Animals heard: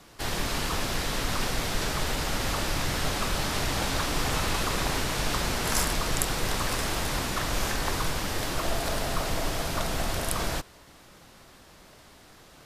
Eastern Chipmunk, Yellow-bellied Sapsucker